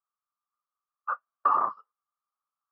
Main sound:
cough